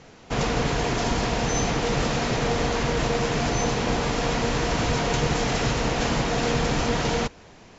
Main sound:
fan